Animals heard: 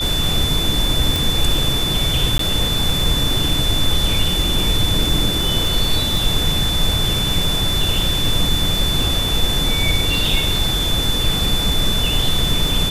Hermit Thrush, Red-eyed Vireo